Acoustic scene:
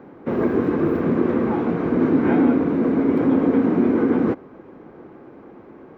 subway